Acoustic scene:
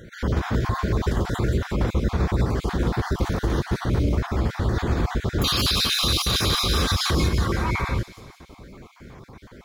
subway